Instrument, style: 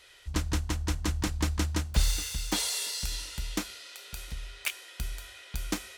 drum kit, blues